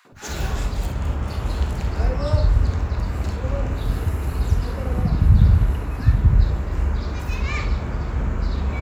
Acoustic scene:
park